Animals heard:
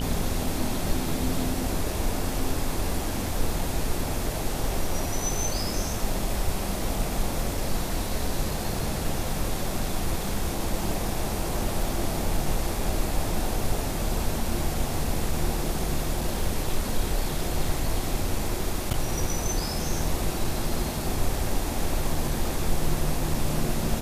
Black-throated Green Warbler, Ovenbird